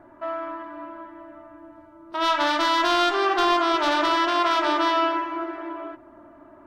Trumpet UnfinishedCarTunel
my friend play trumpet in unfinished few km road tunnel